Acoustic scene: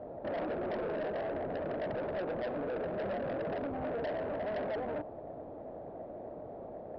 subway station